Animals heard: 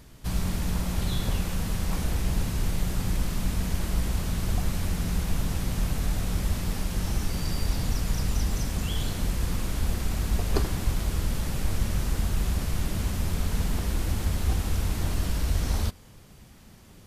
Black-throated Green Warbler, Blackburnian Warbler, Blue-headed Vireo, Ovenbird